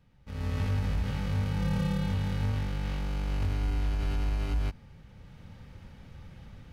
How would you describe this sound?
Digital Headspin
Digital, Fuzz